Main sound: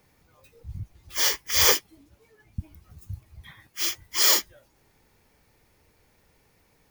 sniff